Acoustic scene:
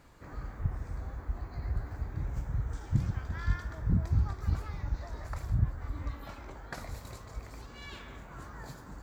park